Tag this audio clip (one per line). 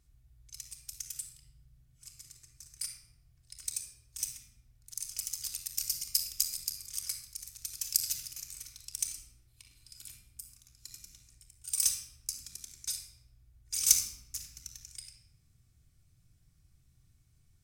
fx
gears
mechanical